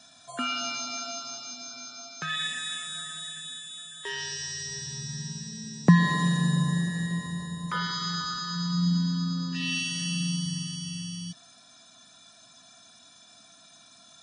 a horror game menu ambience i created using fl studio.